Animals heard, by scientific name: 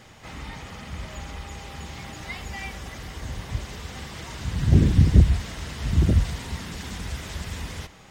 Ornebius kanetataki